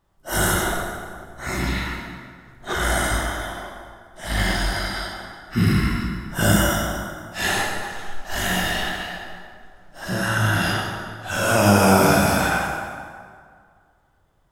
Raspy Gasps and Sighs
Gasps and sighs with a low raspy voice. Variations available.
Gasp, Gasping, Gasps, OWI, Raspy, Sighs, Voice